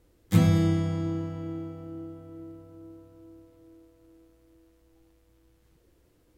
Yamaha acoustic guitar strummed with metal pick into B1.
guitar, 6th, acoustic, amaha, chord